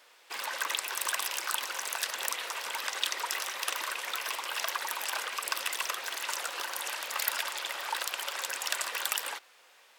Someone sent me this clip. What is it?
Waterstream, small
A little brook with water as flowing.